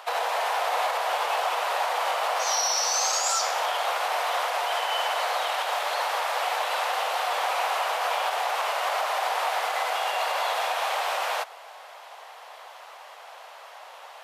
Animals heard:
Barred Owl, Hermit Thrush